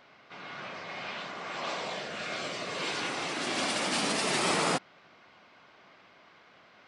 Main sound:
airplane